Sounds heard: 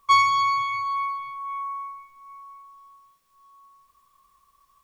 keyboard (musical), musical instrument, music